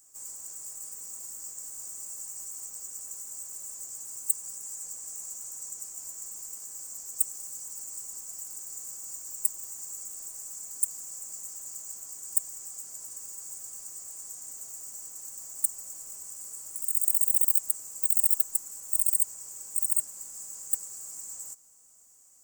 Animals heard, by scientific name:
Eupholidoptera schmidti